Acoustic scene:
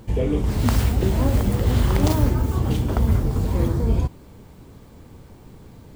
crowded indoor